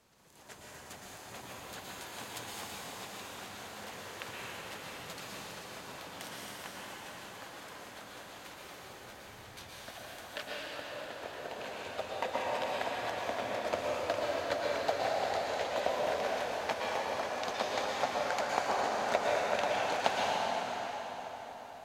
Horsewagon horse walking slowly ext
Horsewagon from 18th century